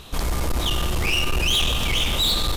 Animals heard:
Red-eyed Vireo, Scarlet Tanager